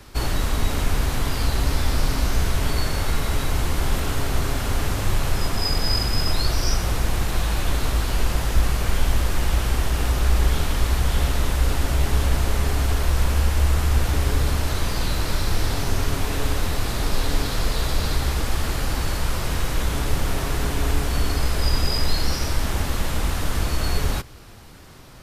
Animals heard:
Black-capped Chickadee, Black-throated Blue Warbler, Black-throated Green Warbler, Ovenbird